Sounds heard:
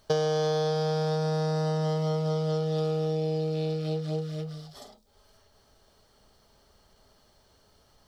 wind instrument and woodwind instrument, musical instrument, music